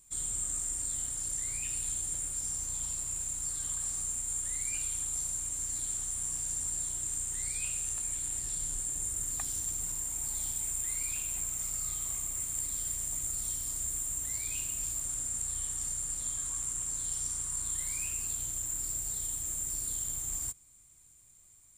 Birds and bugs in the woods of Costa Rica
Birds and insects and other sounds recorded in the Osa Peninsula of Costa Rica. Daytime. December 2015. Recorded with an iPhone.